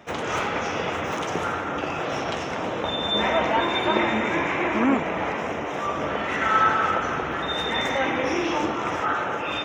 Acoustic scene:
subway station